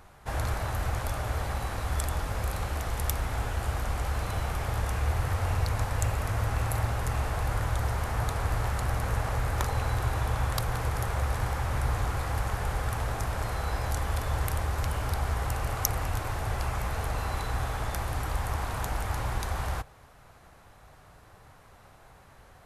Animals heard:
Black-capped Chickadee